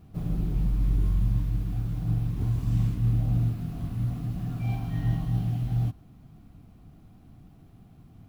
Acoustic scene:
elevator